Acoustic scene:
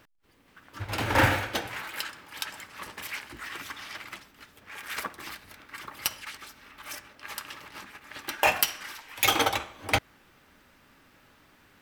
kitchen